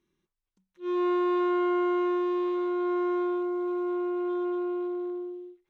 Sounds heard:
wind instrument and woodwind instrument, musical instrument, music